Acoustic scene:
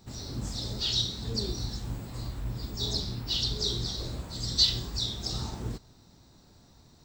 residential area